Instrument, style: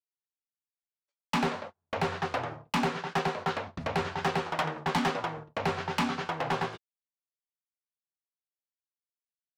drum kit, rock